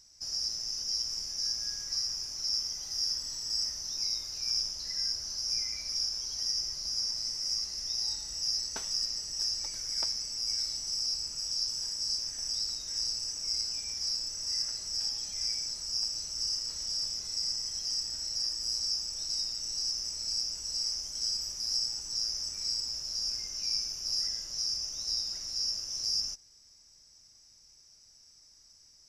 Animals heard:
Black-faced Antthrush, Buff-throated Woodcreeper, Gray Antbird, Hauxwell's Thrush, Piratic Flycatcher, Russet-backed Oropendola, Screaming Piha